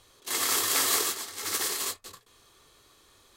Swirling glass mancala pieces around in their metal container.
game, mancala